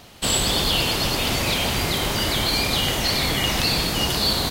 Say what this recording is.
Spring time birdsong in polish forest.
birds, birdsong, field-recording, forest, Poland, spring